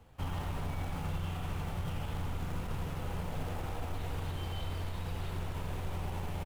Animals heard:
Hermit Thrush, Ovenbird, Scarlet Tanager